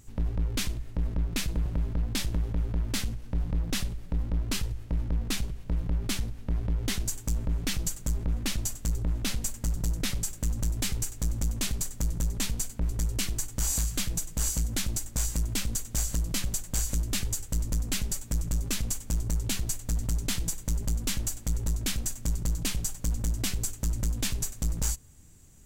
Recorded some messages from my phone into audacity and added effects such as phaser and delay. Improvised over top of the messages with distorted tr606 beats.
techno, drum, human, beat, phone, delay, hardcore, tr606, extreme, voice, hard, bass, distortion, insane, accent, acid, hardware, indian, re20, space, echo, funny, recording, flange, phaser, loop, quadraverb, pizza, message, roland